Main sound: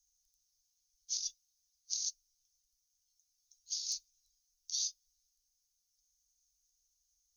sniff